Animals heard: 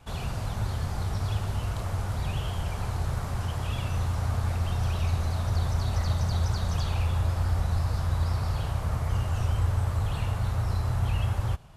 American Goldfinch, Common Yellowthroat, Ovenbird, Red-eyed Vireo